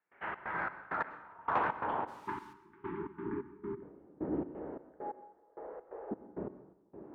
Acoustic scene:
elevator